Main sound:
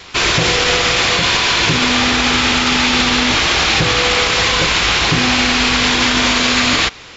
slide rail